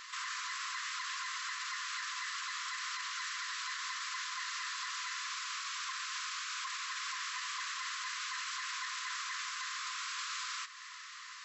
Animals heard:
Pileated Woodpecker